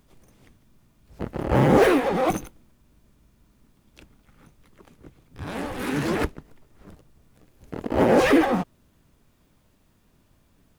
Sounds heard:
zipper (clothing), domestic sounds and home sounds